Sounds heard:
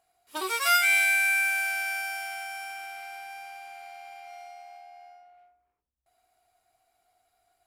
harmonica, musical instrument, music